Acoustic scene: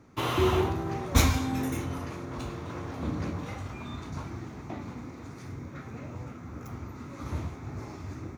cafe